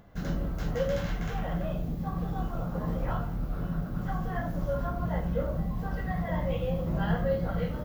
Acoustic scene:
elevator